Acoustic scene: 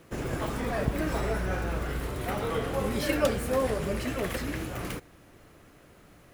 crowded indoor